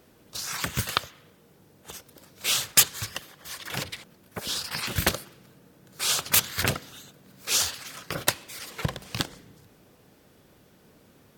book browsing02
Foley sounds of book browsing recorded in room
includes
- random browsing
- single pages turn
- random browsing
recorder: Tascam HD-P2
mic: Rode NTG-2
processing: none
Book, browsing, flip, read, reading